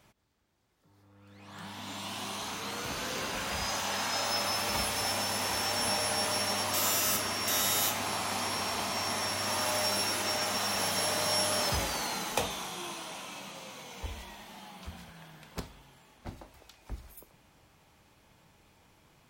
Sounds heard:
bell ringing, footsteps, vacuum cleaner